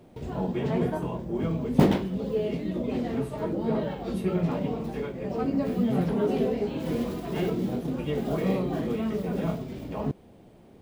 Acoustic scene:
crowded indoor